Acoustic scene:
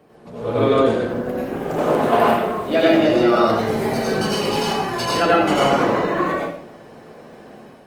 crowded indoor